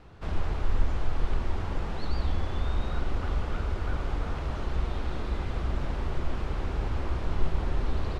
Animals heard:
Eastern Wood pewee, Pine Warbler